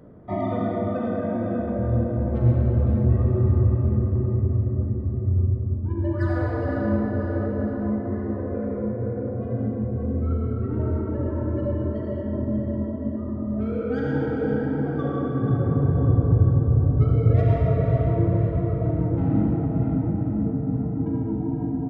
archi soundscape melancholy2
Synthesized scraping and howling sounds.
synthesized, scraping, howling, sounds